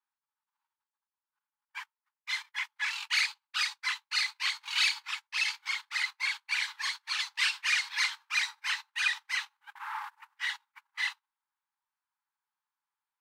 single bird
single, bird, tweet